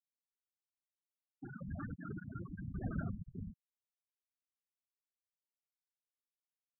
Accident fall drop topple
breaking, crash, dropping, fall, topple